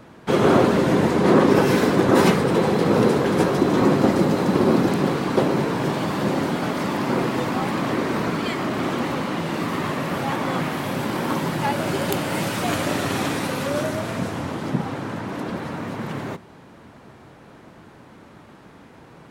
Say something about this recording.
Rollings stairs on Paris Metro
metro, Paris, rolling-stairs